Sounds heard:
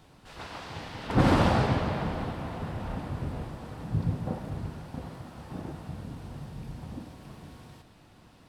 thunder, rain, water, thunderstorm